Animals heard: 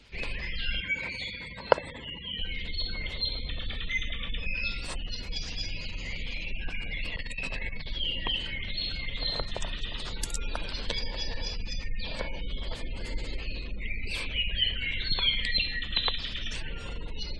Apapane, Iiwi, Red-billed Leiothrix